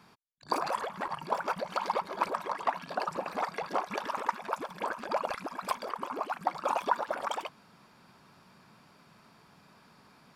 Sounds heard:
liquid